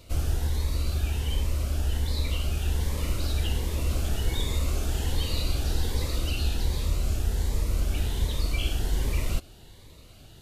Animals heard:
Hermit Thrush, Ovenbird, Red-eyed Vireo